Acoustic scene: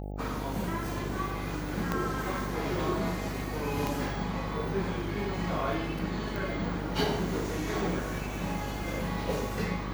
cafe